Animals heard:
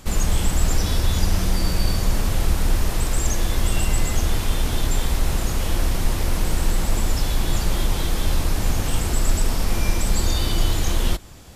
Black-capped Chickadee, Black-throated Green Warbler, Hermit Thrush